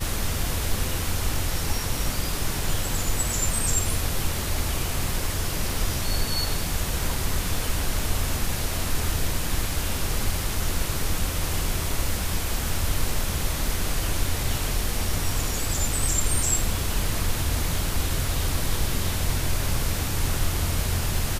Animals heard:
Black-throated Green Warbler, Blackburnian Warbler